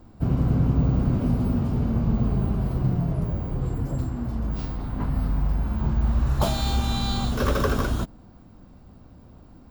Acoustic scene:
bus